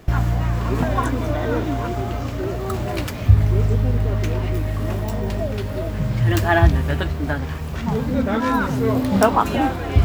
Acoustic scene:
park